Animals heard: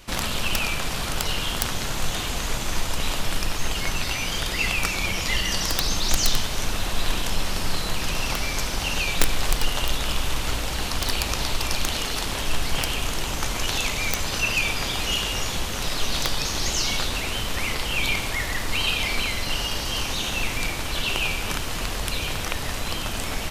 American Robin, Black-and-white Warbler, Black-throated Blue Warbler, Chestnut-sided Warbler, Indigo Bunting, Ovenbird, Red-eyed Vireo, Rose-breasted Grosbeak